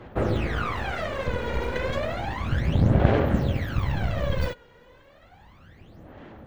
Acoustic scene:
street